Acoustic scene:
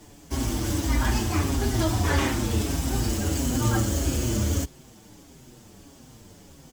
restaurant